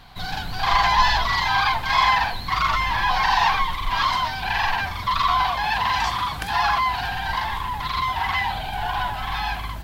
A swarm of geese over my house, recorded with a tascam dr-07 mkII and processed with voxengo's voxformer.